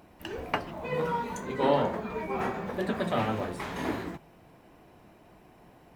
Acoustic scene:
crowded indoor